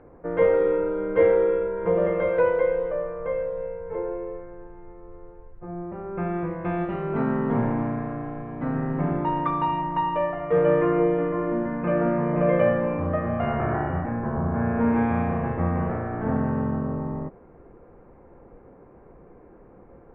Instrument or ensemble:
solo piano